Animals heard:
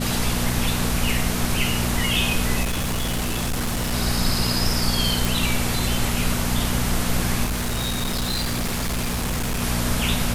Black-headed Grosbeak, Hermit Thrush, Orange-crowned Warbler